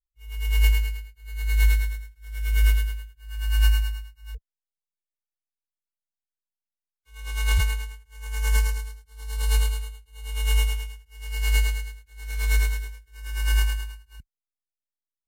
Levitating FX
Made on FM8 with some volume envelopes!! Directly synthesized, not layered.
FX, Imaging, Machine, Sci-Fi